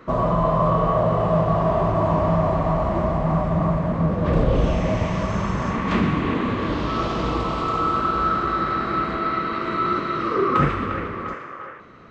Mechanical Shutdown
A machine door shutting down